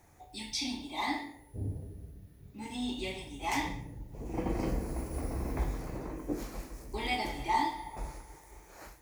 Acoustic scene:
elevator